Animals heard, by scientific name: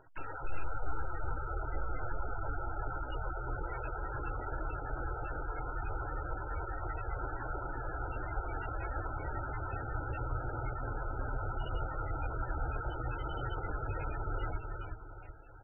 Magicicada septendecim